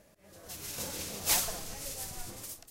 This sound was recorded in the UPF's bar. It was recorded using a Zoom H2 portable recorder, placing the recorder next to somebody who was cutting a piece of aluminium foil.
campus-upf, bar, aluminium-foil, sandwich, UPF-CS13